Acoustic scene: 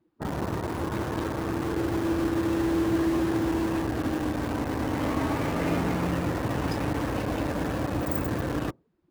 street